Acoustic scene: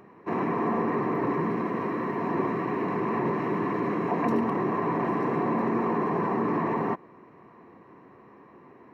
car